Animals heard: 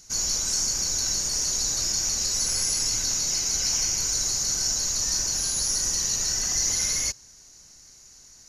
Amazonian Trogon, Buff-breasted Wren, Striped Woodcreeper, unidentified bird